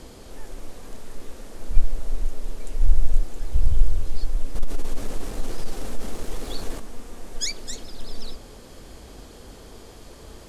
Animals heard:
Chinese Hwamei, Hawaii Amakihi